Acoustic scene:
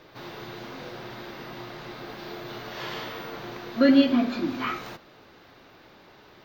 elevator